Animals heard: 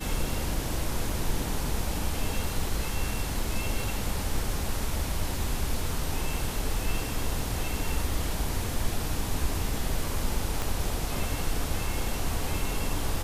Red-breasted Nuthatch